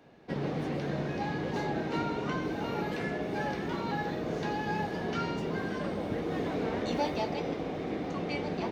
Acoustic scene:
subway